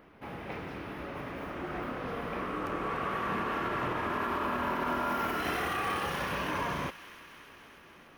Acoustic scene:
residential area